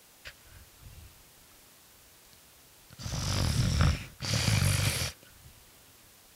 este es el sonido de una goma impactando con el suelo, grabado con un movil de alta gama.